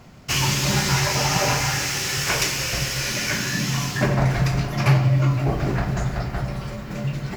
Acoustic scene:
restroom